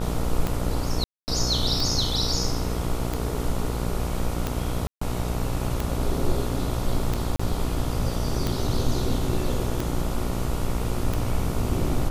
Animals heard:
Blue Jay, Chestnut-sided Warbler, Common Yellowthroat, Ovenbird